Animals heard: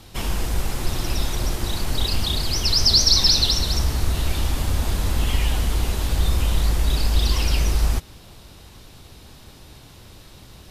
Chestnut-sided Warbler, Magnolia Warbler, Mourning Warbler, Red-eyed Vireo